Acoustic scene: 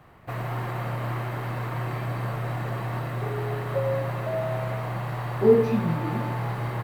elevator